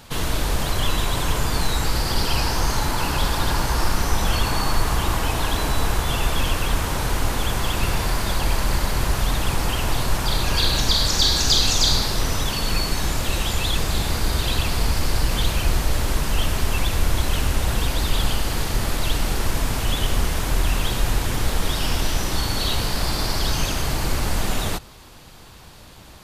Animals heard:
Black-capped Chickadee, Black-throated Blue Warbler, Black-throated Green Warbler, Blackburnian Warbler, Ovenbird, Pine Warbler, Red-eyed Vireo